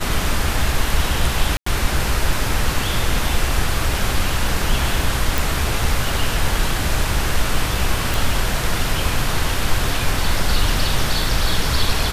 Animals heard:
Ovenbird, Red-eyed Vireo